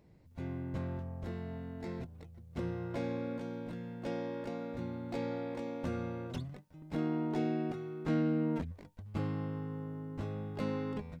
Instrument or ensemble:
acoustic guitar